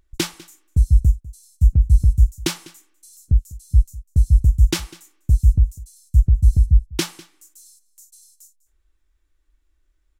On Rd Bruce 2
Taken from a our On road Bruce project, made to go along with a slap base line. Mixed nicely
16-bar, hip-hop, kick, on-rd, On-Road, thumpy